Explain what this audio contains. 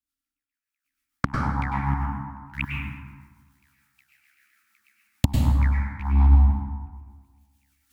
Some recordings using my modular synth (with Mungo W0 in the core)